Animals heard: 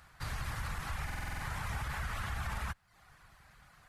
Ovenbird